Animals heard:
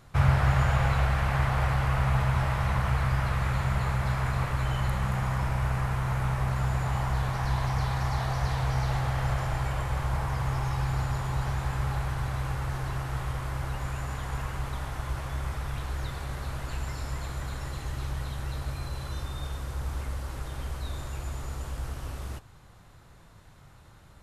Black-capped Chickadee, Northern Cardinal, Ovenbird